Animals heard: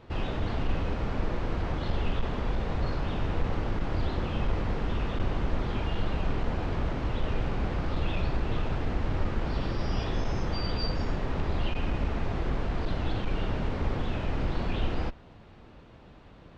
Black-throated Green Warbler, Red-eyed Vireo